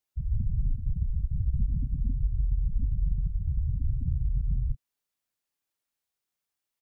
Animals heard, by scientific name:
Neotibicen linnei